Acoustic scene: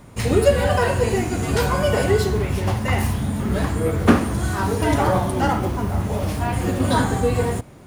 restaurant